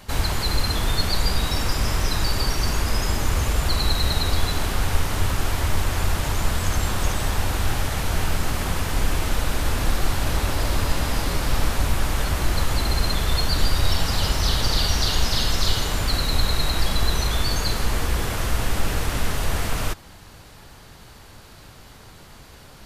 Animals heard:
Blackburnian Warbler, Ovenbird, Winter Wren